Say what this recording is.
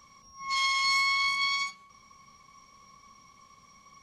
playing with metal fountain
juganndo con una fuente